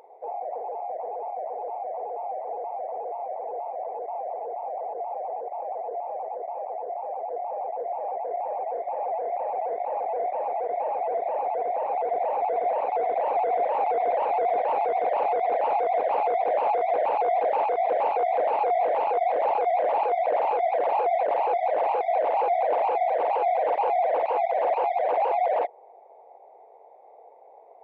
Evolving delay feedback loop
Pure nonsense. Lovely textures to be abused creatively. Made with SoundToys' Echoboy Jr.